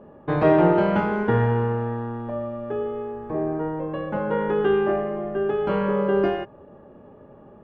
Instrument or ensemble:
solo piano